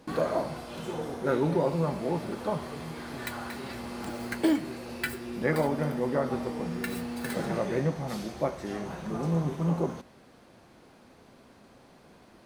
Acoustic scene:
crowded indoor